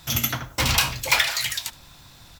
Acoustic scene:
kitchen